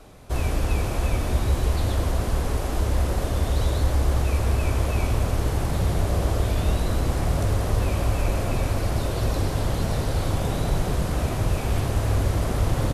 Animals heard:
Tufted Titmouse